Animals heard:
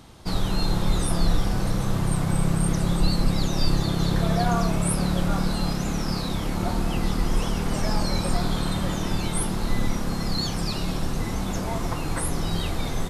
Rufous-collared Sparrow